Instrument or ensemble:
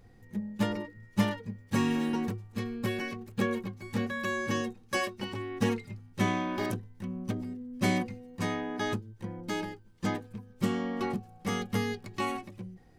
acoustic guitar